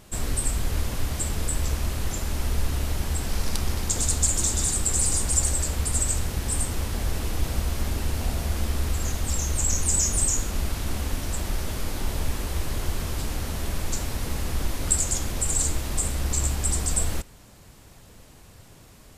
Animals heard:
Blackburnian Warbler